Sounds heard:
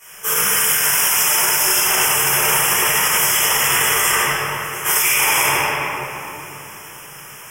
running water